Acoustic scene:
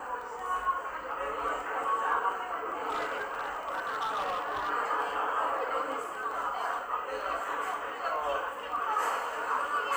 cafe